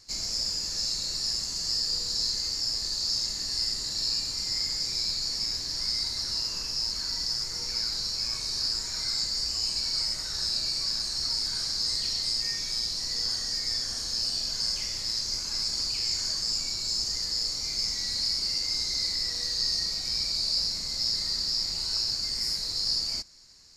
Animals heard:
Black-faced Antthrush, Fasciated Antshrike, Hauxwell's Thrush, Long-winged Antwren, Thrush-like Wren, unidentified bird